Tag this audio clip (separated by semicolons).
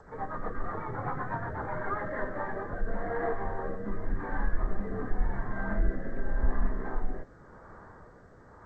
Arcade; soundscape; ambience; Machine; computer; coins; Games; Seaside